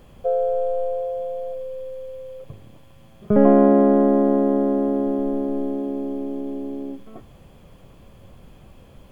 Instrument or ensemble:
electric guitar